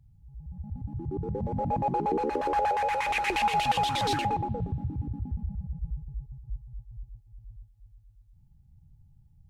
Digi Sweeper 1
Radio Style Sweeper Created in Logic Pro X using the ES1 Synth. Modification of the Bright Swell Pad